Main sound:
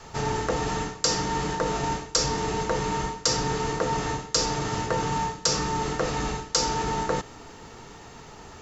valve